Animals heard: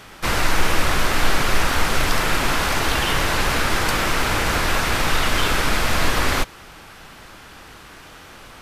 Red-eyed Vireo